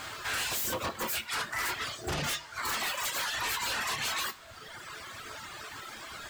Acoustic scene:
kitchen